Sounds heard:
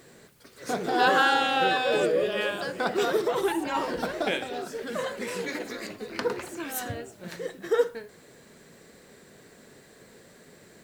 laughter, human voice